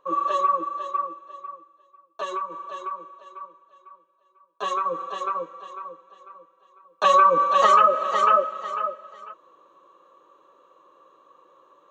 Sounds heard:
human voice